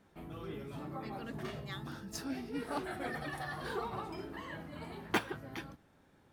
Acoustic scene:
crowded indoor